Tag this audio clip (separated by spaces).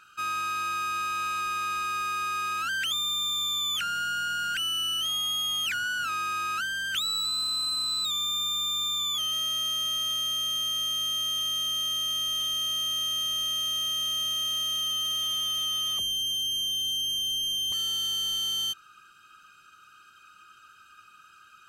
beeps harsh high-pitich irritating Mute-Synth-2 Mute-Synth-II